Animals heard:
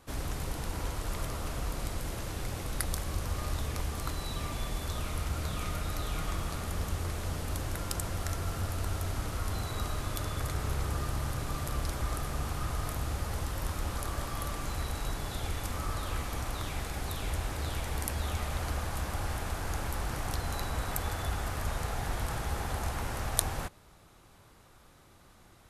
Black-capped Chickadee, Canada Goose, Northern Cardinal